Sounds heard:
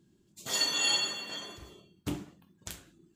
cutlery dishes, footsteps